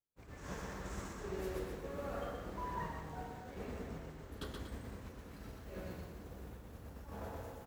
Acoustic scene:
elevator